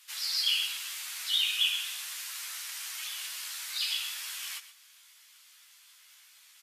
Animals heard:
Red-eyed Vireo